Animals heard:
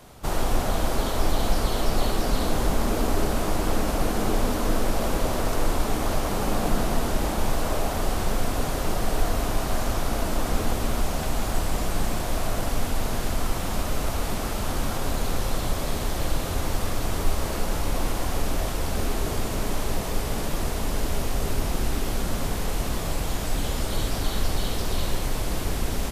Blackburnian Warbler, Ovenbird